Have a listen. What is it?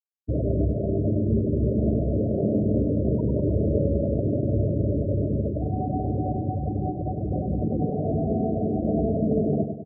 hell's choir (sfx)
abstract sound-design with lots of effects used.
abstract, effect, effects, fx, massive, multilayer, pad, strange